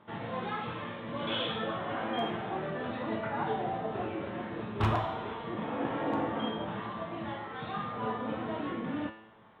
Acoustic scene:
crowded indoor